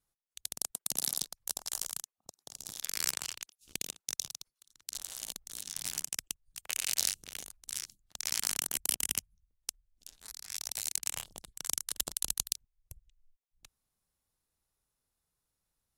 sounds like leather
recorded with Olympus DM-550, iced-lolly sticks pressed against and broke in the end
wood, grit, grate, scrunch, leather, gnash, field-recording, scroop, crunch, creak